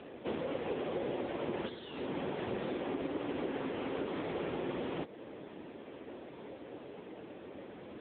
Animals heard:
Hawaii Amakihi